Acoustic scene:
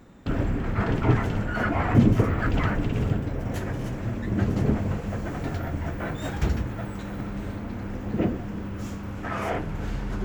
bus